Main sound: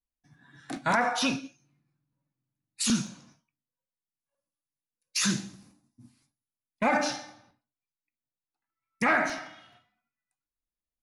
sniff